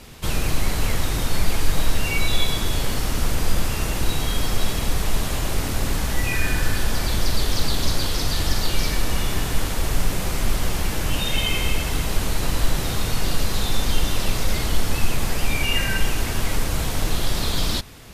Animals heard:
Hermit Thrush, Ovenbird, Rose-breasted Grosbeak, Winter Wren, Wood Thrush